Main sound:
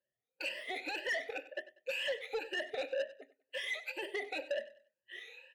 laughter